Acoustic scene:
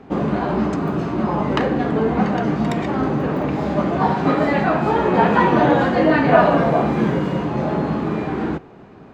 restaurant